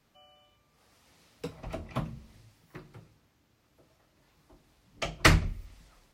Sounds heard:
door open close